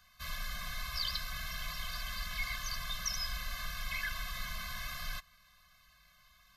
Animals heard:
Eurasian Skylark, Hawaii Amakihi, House Finch, Yellow-fronted Canary